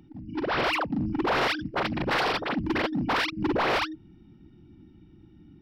Create a new audio track.
Generate > 3 Tones with parameters :
Sawtooth, 493Hz, amplitude : 1, 1s
Sawtooth, 440Hz, amplitude : 1, 1s
Sawtooth, 293Hz, amplitude : 1, 1s
The length of the audio track is now 3secondes.
Apply a Phaser effect with parameters :
Stages : 2, LFO (Hz):0.4, LFO (Deg):0,Depth:100,Feedback:0%
From 0.00s to 0.50s of the track, apply Fade In effect.
From 2.50s to the end of the track, apply Fade Out effect.
Use "Change Tempo" on the track : set Length -> To : 5s
From 1.50s 3.50s of the track, apply a Phaser effect with parameters :
Stages : 24, LFO (Hz):0.1, LFO (Deg):50,Depth:180,Feedback:80%
Normalize.
Sawtooth, Audacity, Effect, SwapGun, Phaser